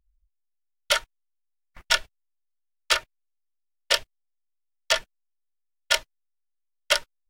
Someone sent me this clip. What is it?
Small Analog clock ticking. Recorded with condenser microphone. No background noise/"white noise".